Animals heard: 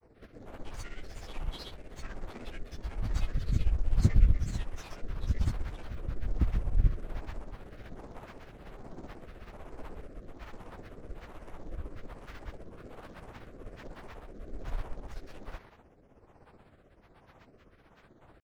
Steller's Jay